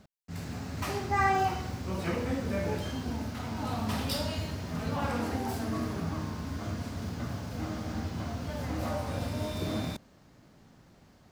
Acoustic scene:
cafe